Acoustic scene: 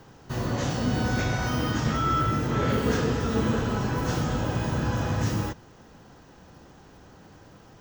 cafe